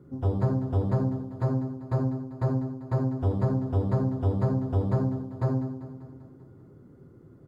A simple sound with a funny sneaky mood
Sneak, sountrack, bass